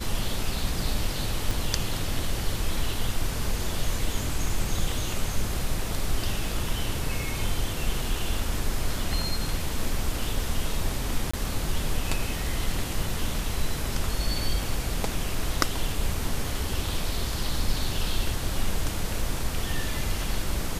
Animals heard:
American Robin, Black-and-white Warbler, Blue Jay, Ovenbird, Red-eyed Vireo, Wood Thrush